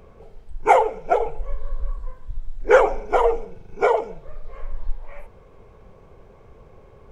Cão latindo (fraco)
Cachorro latindo (fraco)
latido, cachorro, barking